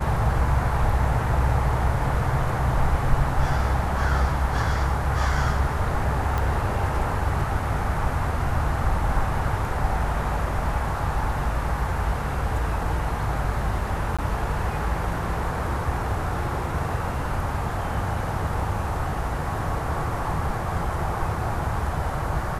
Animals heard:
American Crow